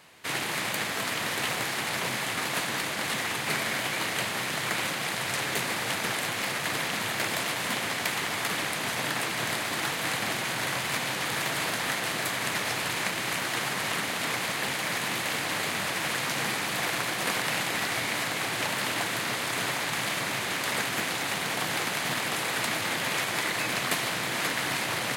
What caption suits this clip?
Slight EQ (2 DB highs and Low Cut).